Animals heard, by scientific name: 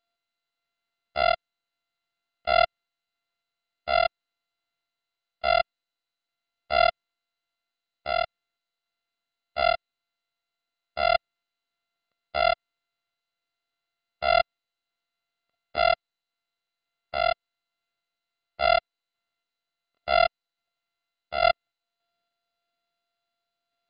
Gryllus assimilis